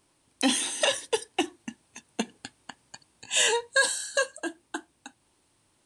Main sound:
laughter